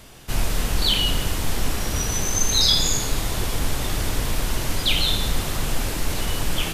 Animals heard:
Black-throated Green Warbler, Blue-headed Vireo, Scarlet Tanager